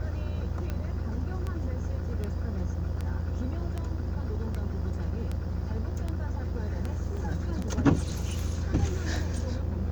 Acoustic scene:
car